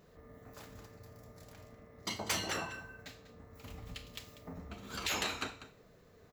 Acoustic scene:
kitchen